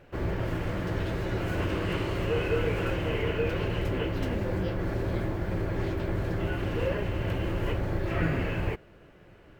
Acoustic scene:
bus